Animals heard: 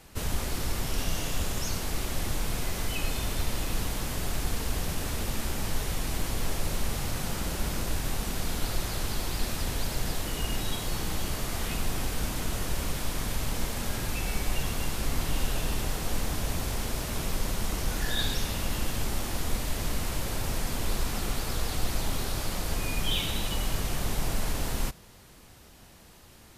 Blue-headed Vireo, Common Yellowthroat, Hermit Thrush, Northern Parula, Red-winged Blackbird